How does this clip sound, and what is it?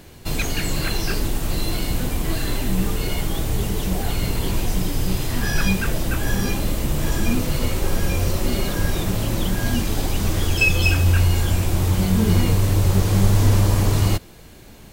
Afternoon Bluejays 04-18-2016
Bluejays and a robin calling this cloudy afternoon. They were going crazy about something, but I only recorded the tail end of it.
birds, small-town, Atchison, bird, nature, town, bluejays, field-recording, jay, birdcalls, spring